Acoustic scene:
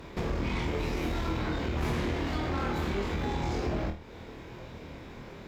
cafe